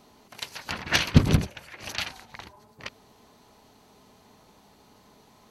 es-papershuffle
paper, rustle, shuffle